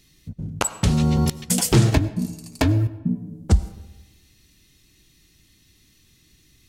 Dub (138 BPM-FIVE23 80171)
broken-step, glitch, table-effects, dub, fill